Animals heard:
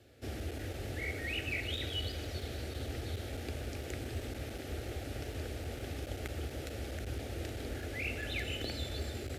Golden-crowned Kinglet, Ovenbird, Swainson's Thrush